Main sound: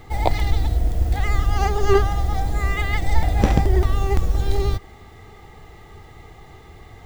mosquito